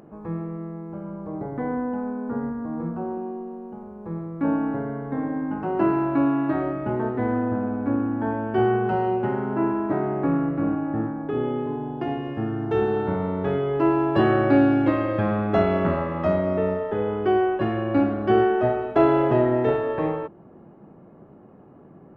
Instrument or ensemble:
solo piano